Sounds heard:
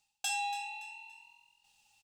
bell